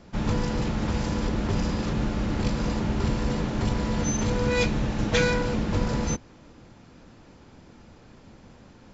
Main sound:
slide rail